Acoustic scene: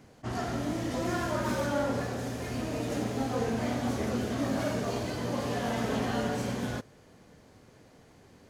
crowded indoor